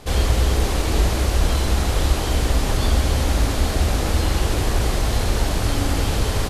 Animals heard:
American Goldfinch